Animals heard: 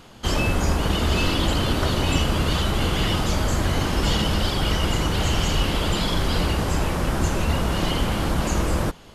Crimson-fronted Parakeet, Melodious Blackbird